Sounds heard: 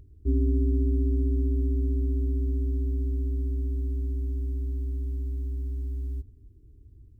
piano, keyboard (musical), musical instrument, music